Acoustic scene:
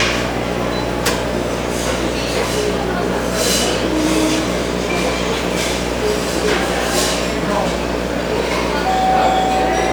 restaurant